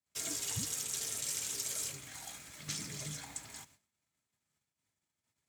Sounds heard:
running water